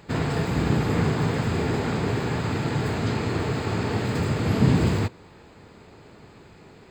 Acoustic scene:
subway